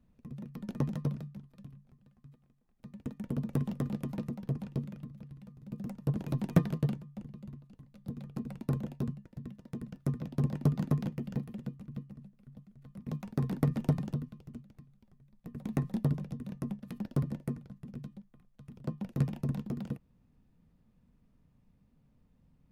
small clay drum, rolling sound with fingers
clay, drum, fingers, rolling, small, sound